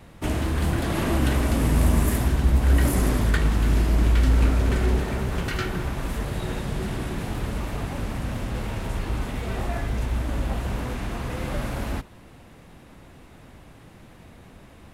0338 Market entrance
Jungang Market entrance. Traffic, people talking in Korean.
20120629